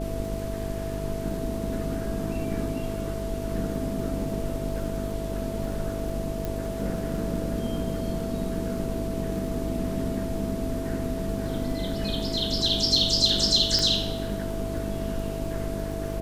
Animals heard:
Hermit Thrush, Ovenbird, Red-winged Blackbird